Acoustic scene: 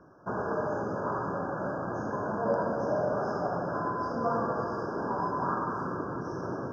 subway station